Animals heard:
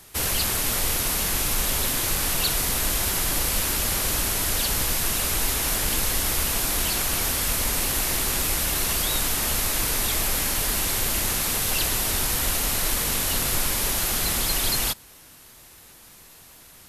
Hawaii Amakihi, House Finch